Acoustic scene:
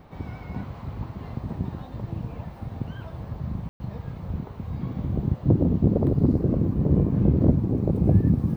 residential area